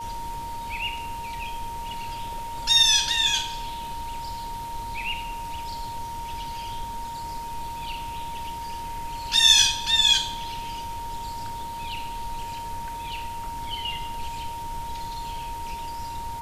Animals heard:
American Robin, Blue Jay, Red-eyed Vireo